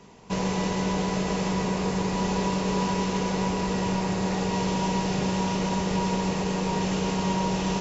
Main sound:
pump